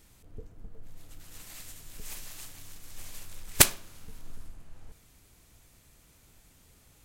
9. Bag seperating
Separating two plastic bags
bag, crackle, plastic, tearing, wrap